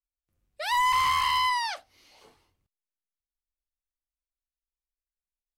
high tone scream
666moviescreams, crazy, scream, terror